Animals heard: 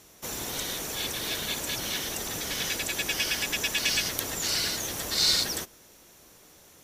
Egyptian Goose